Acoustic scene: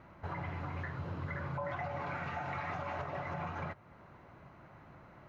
restroom